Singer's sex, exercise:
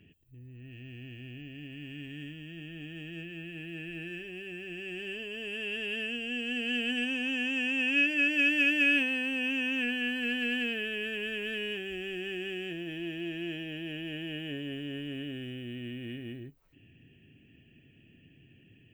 male, scales